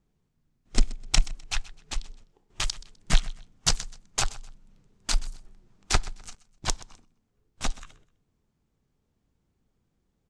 STABBING STAB KNIFE
Sound of stab
PUNALADA, STAB, FRUTA, STABBING, FRUIT, APUNALAR, CUCHILLO, CUCHILLADA, KNIFE